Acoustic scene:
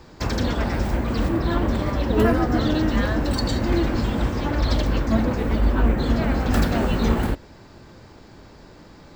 park